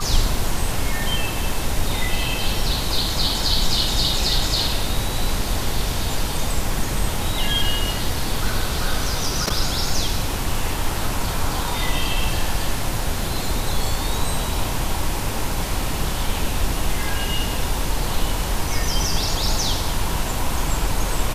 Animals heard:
American Crow, Blackburnian Warbler, Chestnut-sided Warbler, Eastern Wood pewee, Ovenbird, Red-eyed Vireo, Wood Thrush